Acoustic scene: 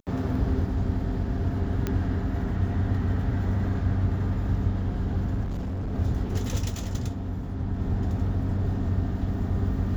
bus